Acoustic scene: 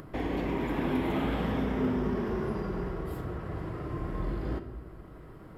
street